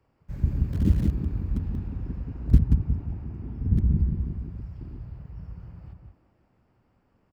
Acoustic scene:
street